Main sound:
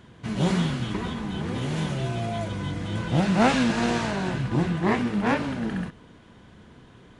car